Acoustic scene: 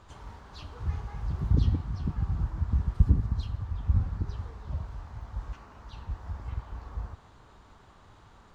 park